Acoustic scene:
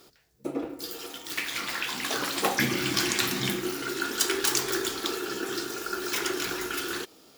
restroom